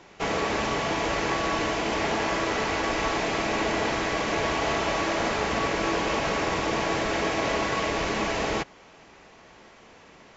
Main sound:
fan